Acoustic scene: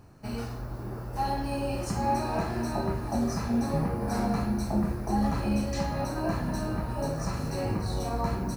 cafe